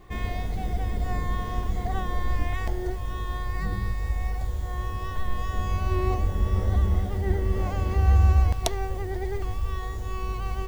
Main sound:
mosquito